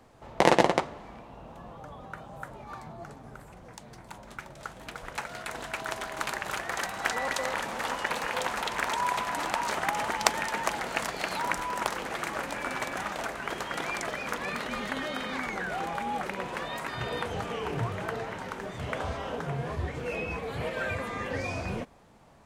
The end of the annual fireworks at the start of the fair in September in Hasselt, Belgium. This is the only part of my recording in which the noise called music didn't destroy the beautiful sound of the exploding stuff in the air. When it's finished, people start applauding. The recording was made with a Marantz PMD670 and an Audio Technica AT825, standing in the crowd at a few hundred metres from the bridge from where the fireworks where fired.